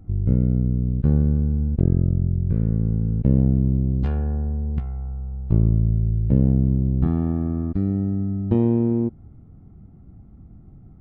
Song6 BASS Do 3:4 80bpms
Do, blues, loop, Chord, Bass, beat, 80, bpm, HearHear, rythm